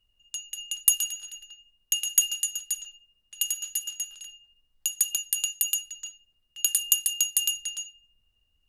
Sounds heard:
bell